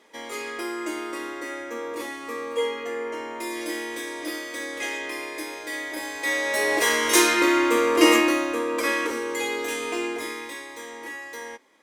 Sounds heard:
harp, musical instrument, music